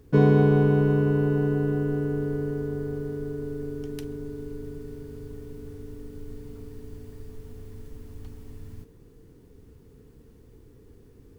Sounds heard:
guitar, plucked string instrument, musical instrument, music